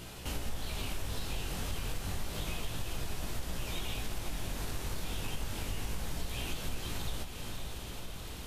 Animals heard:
Ovenbird, Red-eyed Vireo